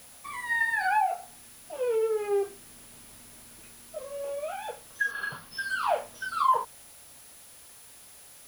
Jake the puppy
My 8 week old pup throwing a fit because I walked out of the room for about 5 seconds.
animals, cry, dog, howl, puppy, yelp